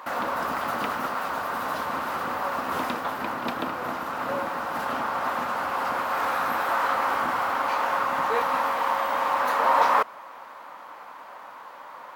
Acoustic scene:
bus